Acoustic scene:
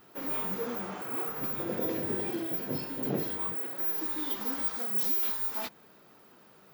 bus